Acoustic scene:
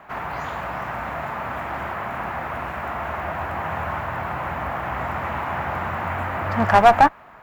residential area